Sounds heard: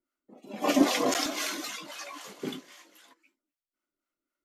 toilet flushing